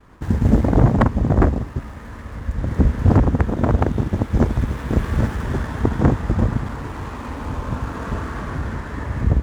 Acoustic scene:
street